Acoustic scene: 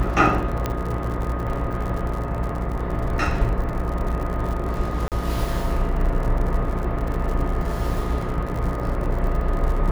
elevator